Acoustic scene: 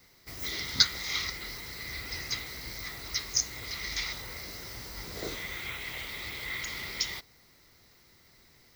elevator